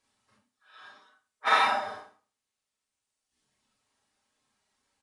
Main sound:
sigh